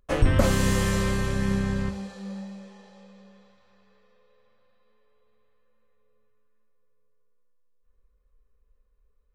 Success Jingle
Jingle indicating success. C Major
Jingle, Stinger, Success, Win